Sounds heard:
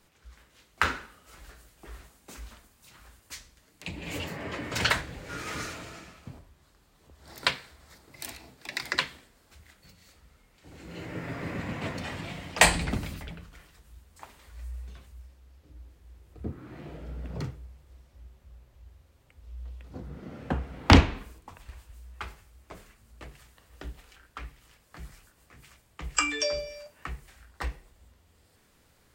footsteps, phone ringing, wardrobe drawer open close